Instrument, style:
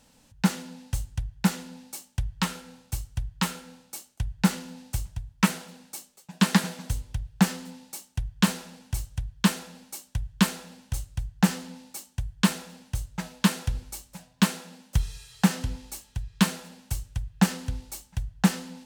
drum kit, rock